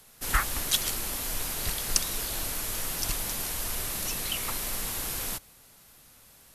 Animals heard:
Eurasian Skylark, Japanese Bush Warbler